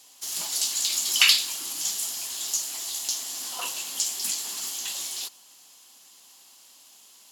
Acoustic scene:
restroom